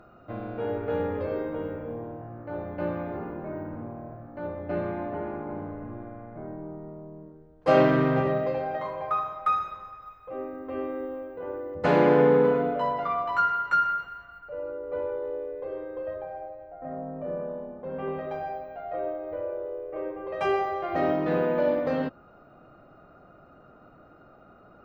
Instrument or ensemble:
solo piano